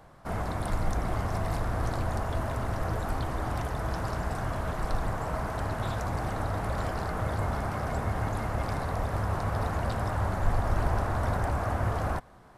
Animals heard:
White-breasted Nuthatch